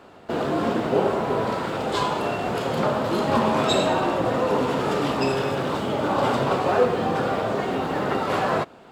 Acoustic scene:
crowded indoor